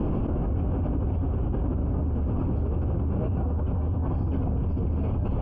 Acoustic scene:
bus